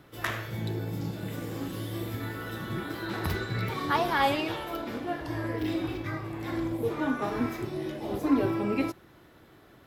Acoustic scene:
crowded indoor